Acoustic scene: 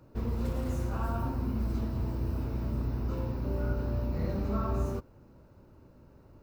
cafe